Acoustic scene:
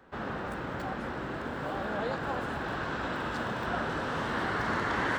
street